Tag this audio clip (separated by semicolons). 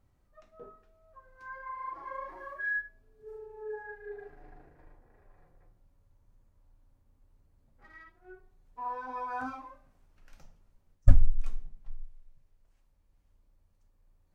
open; heavy; horror; gate; close; squeaky; door